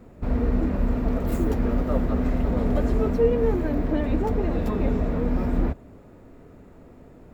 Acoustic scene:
bus